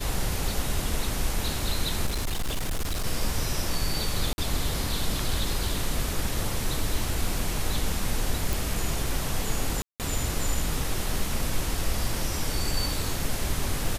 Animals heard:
Black-throated Green Warbler, Golden-crowned Kinglet, Ovenbird, Red Crossbill